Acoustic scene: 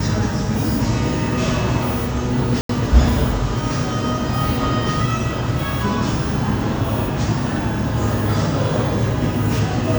cafe